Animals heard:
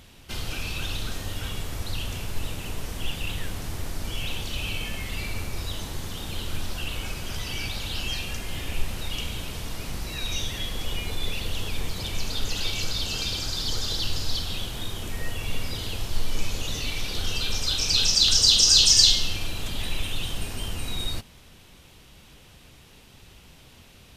American Crow, American Robin, Black-capped Chickadee, Chestnut-sided Warbler, Ovenbird, Red-eyed Vireo, Veery, Wood Thrush